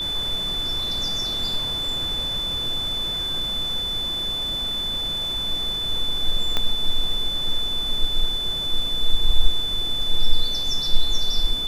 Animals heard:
Canada Warbler, Golden-crowned Kinglet